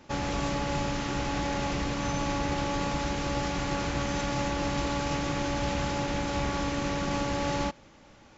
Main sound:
fan